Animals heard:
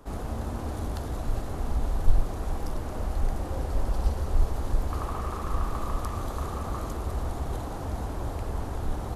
Yellow-bellied Sapsucker